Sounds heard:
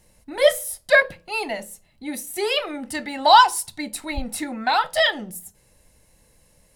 yell, shout, human voice